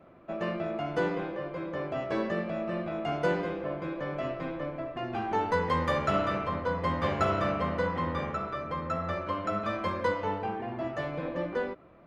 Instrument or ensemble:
solo piano